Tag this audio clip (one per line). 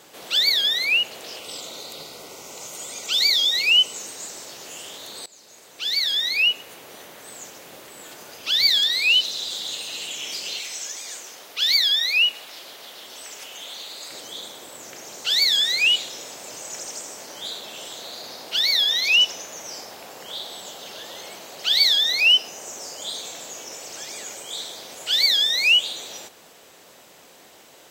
insects
pine-forest